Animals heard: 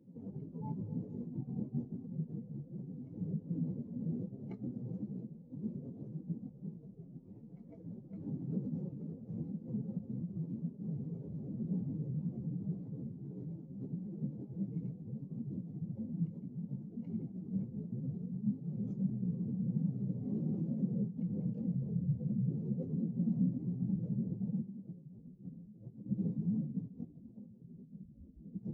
Canada Goose